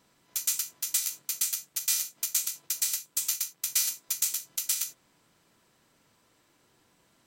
Arturia Acid DB-A Cym
24, arturia, beat, bit, closed, cymbal, dance, drum, drumbrute, drum-loop, drums, hat, loop, open, percussion, percussive, quantized, recorded, rhythm, sample